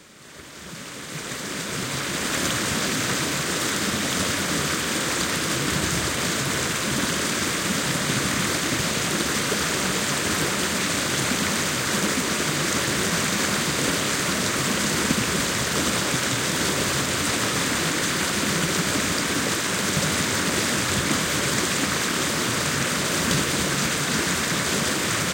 HC Bridge Spaced Omni's
A stereo recording using a pair of spaced omni's positioned around 30cm from the waters surface by a boom from the bridge. The mics were positioned centre of a concrete pillar with a different exit of the bridge to left and right giving good separation of water flow.
bridge, field-recording, river, valley, water, yorkshire